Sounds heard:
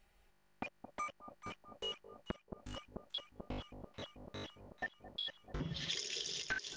running water